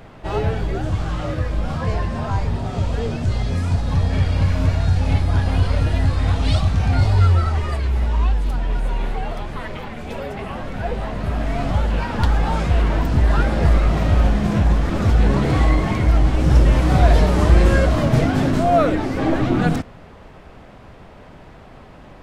Recorded one evening at the Castlemaine Agricultural Show 2013
Recorded using the Zoom H4. I did one distant atmos as a background layer, then recorded some up close perspectives walking through the crowd getting random snotches of sounds and conversation. Put it all together with Reaper.